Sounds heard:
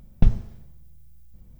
bass drum, drum, percussion, musical instrument, music